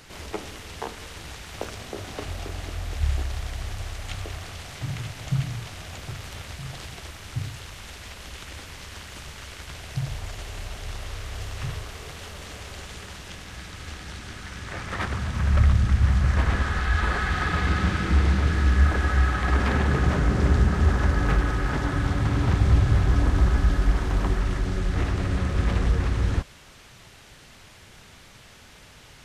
Session leftover, noise collage from filed recordings and studio.